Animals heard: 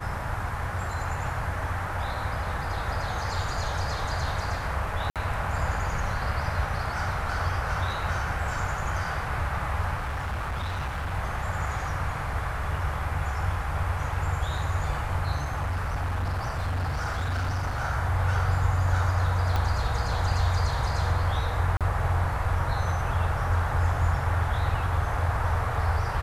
American Crow, Black-capped Chickadee, Common Yellowthroat, Eastern Towhee, Ovenbird, Red-eyed Vireo